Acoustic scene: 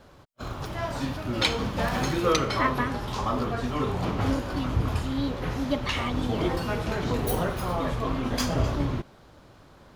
restaurant